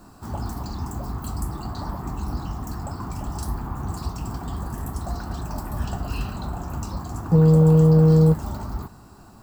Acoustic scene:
park